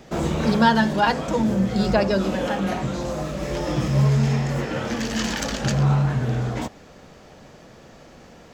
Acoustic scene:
crowded indoor